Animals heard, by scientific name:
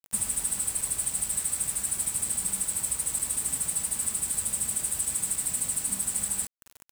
Tettigonia cantans